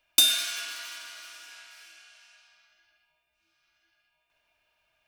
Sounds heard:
hi-hat, cymbal, percussion, musical instrument, music